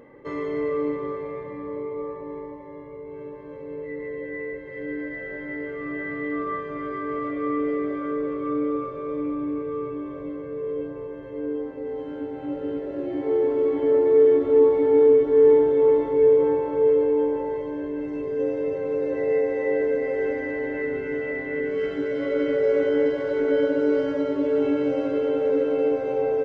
Mysterious Ambiance Music
Atmospheric mysterious ambiance track for many uses.
High quality - suitable for professional use.